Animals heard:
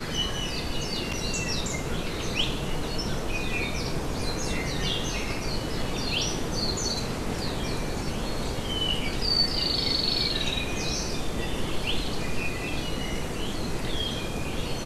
Apapane, Hawaii Creeper